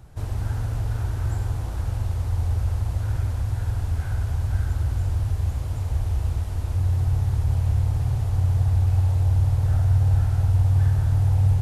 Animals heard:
American Crow